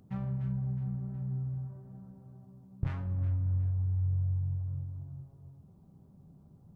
BOC to Work 6
85BPM, Bass, DnB, Drum, loop, Synth